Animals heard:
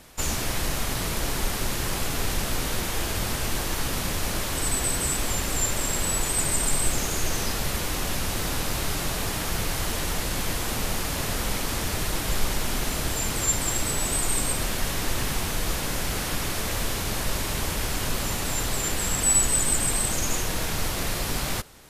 Golden-crowned Kinglet